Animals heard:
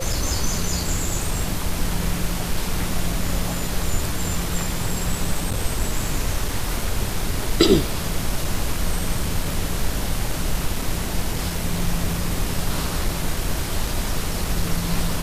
Blackburnian Warbler, Golden-crowned Kinglet